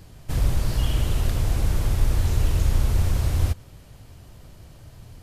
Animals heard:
Red-eyed Vireo